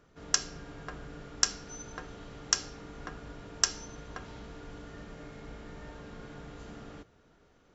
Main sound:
valve